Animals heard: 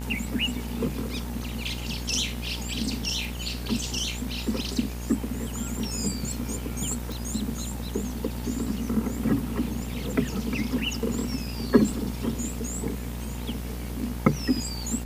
Rufous Chatterer, Scarlet-chested Sunbird, White-browed Sparrow-Weaver, White-fronted Bee-eater